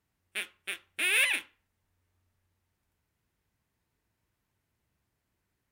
Two short and one high quacks. Produced by Terry Ewell with the "Wacky QuackersTM" given for "Ride the DucksTM."
fake, quack, duck